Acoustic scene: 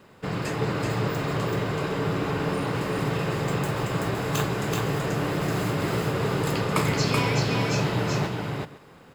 elevator